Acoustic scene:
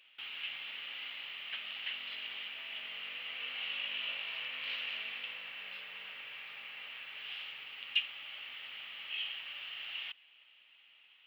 bus